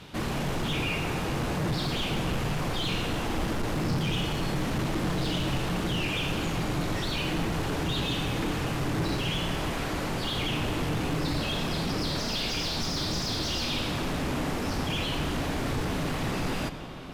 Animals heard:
Ovenbird, Red-eyed Vireo